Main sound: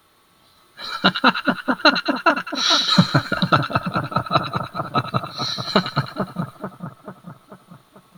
laughter